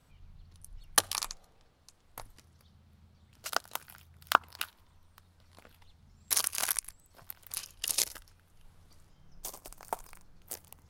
cracking walnuts underfoot
Stepping on walnuts. Tascam dr100 mkiii.
crack, cracking, crunch, crunchy, stepping, walnuts